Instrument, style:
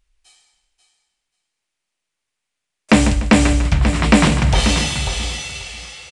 drum kit, hiphop